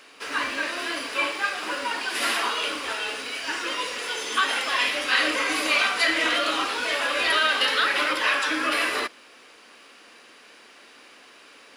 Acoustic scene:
restaurant